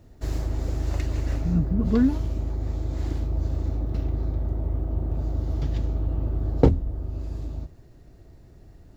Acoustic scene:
car